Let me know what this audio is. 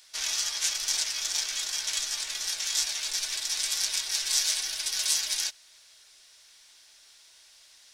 coin spiral
A recording of a coin rolling on one of those big funnel spiral things found at many museums, this one located at the Bay Area Discovery Museum in San Francisco. Recorded with the Zoom H4 on-board mic, a few inches above the center of the funnel.
click, coin, dime, funnel, ka-ching, museum, penny, roll, san-fransico